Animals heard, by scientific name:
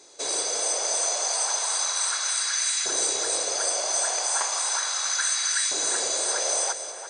Leptodactylus notoaktites